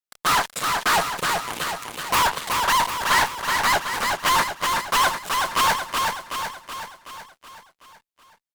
Dog barking
dog, panska, cz, czech